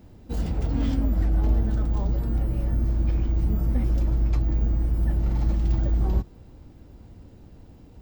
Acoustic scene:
bus